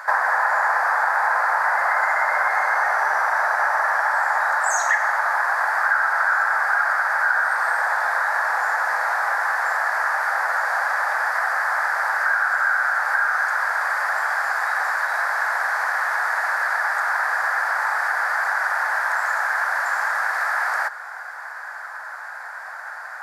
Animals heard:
American Crow, American Robin, unidentified bird